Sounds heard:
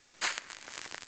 crackle